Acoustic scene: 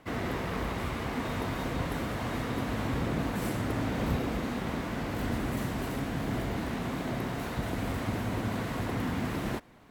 subway station